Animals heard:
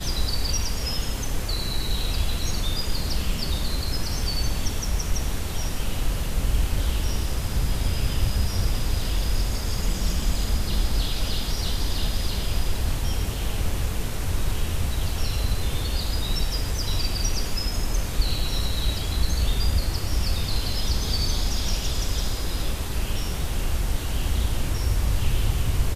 Blackburnian Warbler, Dark-eyed Junco, Ovenbird, Red-eyed Vireo, Winter Wren